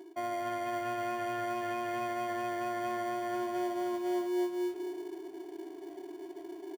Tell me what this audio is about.
Tenor Sax f3 v95
The format is ready to use in sampletank but obviously can be imported to other samplers. The collection includes multiple articulations for a realistic performance.
saxophone, tenor-sax, sampled-instruments, woodwind, sax, jazz, vst